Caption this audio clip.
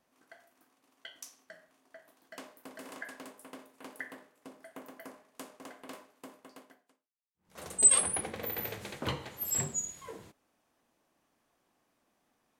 Mgreel - crank spray paint alum can reel to reel shower door winding clock mgreel
Another collection of carefully recorded sounds for the Morphagene.
1. Crank
2. Spray Paint
3. Alumunium Can
4. Reel ro Reel(rewinding)
5. Shower(interior recording)
5. Squeaky Metal Door in an empty room
6. Winding up an old clock
aerosol, aluminum, bathroom, can, clock, crank, door, mgreel, Morphagene, paint, reel, shower, spray, spraycan, squeaky, water, winding